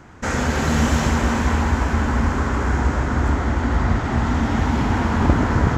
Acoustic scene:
street